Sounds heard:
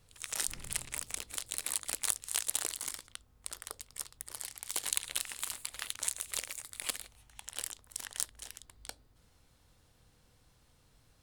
crumpling and crinkling